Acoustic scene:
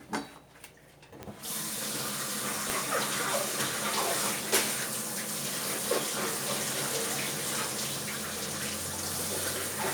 kitchen